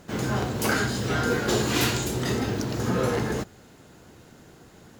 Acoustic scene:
restaurant